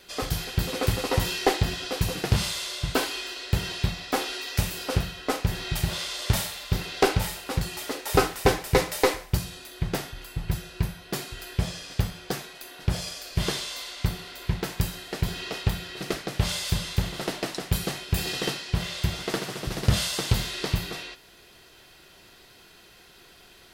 HipHop kit - straight beat 7 - stakesishigh small+fat snare
Some straight drum beats and fills inspired by the song Stakes is high by J Dilla, played on my hip hop drum kit, with lots of ride use:
18" Tamburo kick
12x7" Mapex snare
14x6" Gretsch snare (fat)
14" old Zildjian New Beat hi hats w tambourine on top
18"+20" rides on top of each other for trashy effect
21" Zildjian K Custom Special Dry Ride
14" Sabian Encore Crash
18" Zildjian A Custom EFX Crash